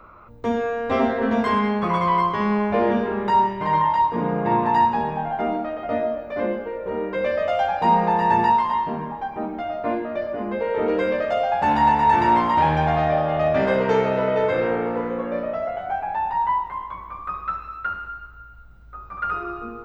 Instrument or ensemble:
solo piano